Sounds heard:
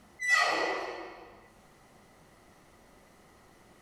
squeak